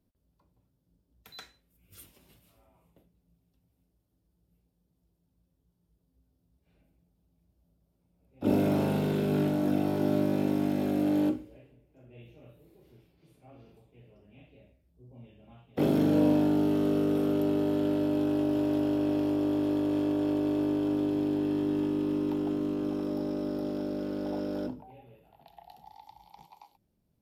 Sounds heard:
coffee machine, running water